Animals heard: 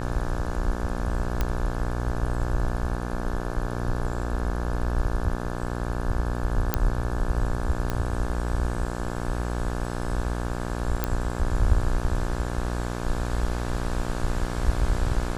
unidentified bird